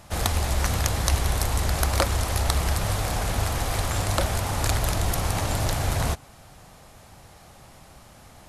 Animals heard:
Black-capped Chickadee